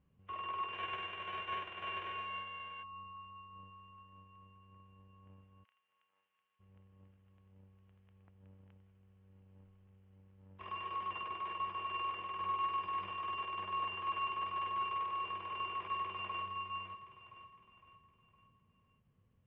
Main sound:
doorbell